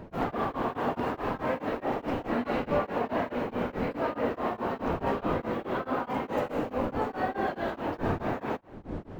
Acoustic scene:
crowded indoor